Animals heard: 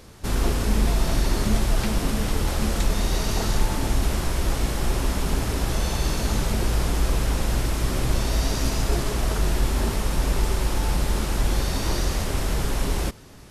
unidentified bird